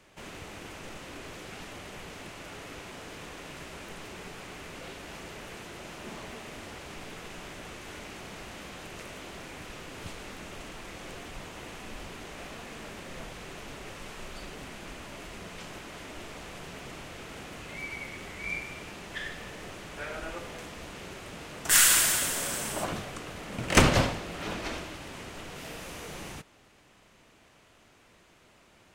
Field recording from Oslo Central Train station 22nd June 2008. Using Zoom H4 recorder with medium gain. On a platform, heavy rain, Local train departs.
atmosphere, norway, norwegian, train, train-station